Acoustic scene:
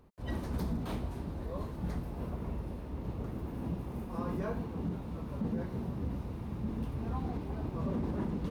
subway